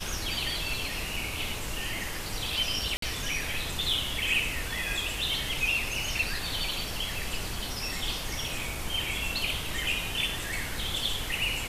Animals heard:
American Robin, Hermit Warbler